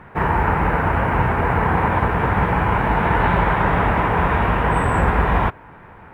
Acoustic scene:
street